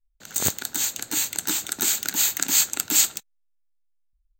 A plastic spray bottle cleaning a surface